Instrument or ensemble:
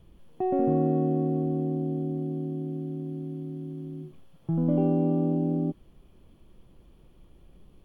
electric guitar